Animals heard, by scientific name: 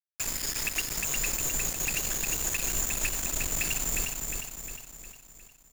Leptodactylus podicipinus